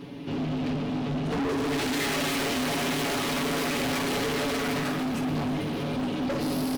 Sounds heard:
running water, toilet flushing